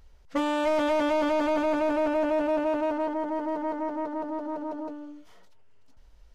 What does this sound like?
TS semitone trill d3
The format is ready to use in sampletank but obviously can be imported to other samplers. The collection includes multiple articulations for a realistic performance.
vst, sampled-instruments, sax, saxophone, tenor-sax, jazz, woodwind